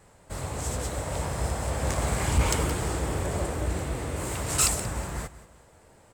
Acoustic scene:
residential area